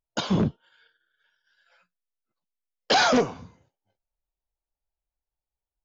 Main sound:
cough